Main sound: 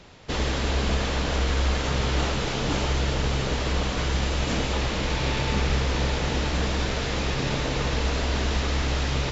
fan